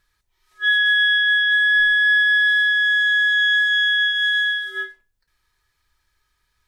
Part of the Good-sounds dataset of monophonic instrumental sounds.
instrument::clarinet
note::Gsharp
octave::6
midi note::80
good-sounds-id::2327
single-note, clarinet, multisample, Gsharp6, good-sounds, neumann-U87